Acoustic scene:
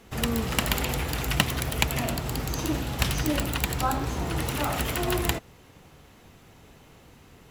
crowded indoor